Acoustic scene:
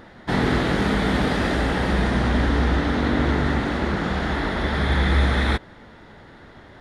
street